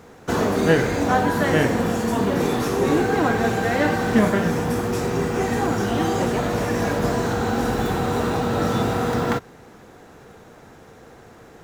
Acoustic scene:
cafe